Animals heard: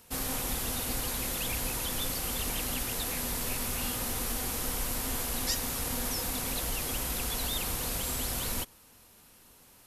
Hawaii Amakihi, House Finch